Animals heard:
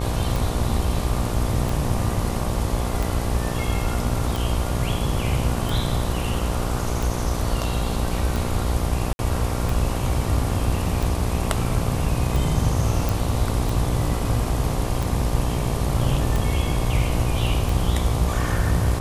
Red-bellied Woodpecker, Scarlet Tanager, Wood Thrush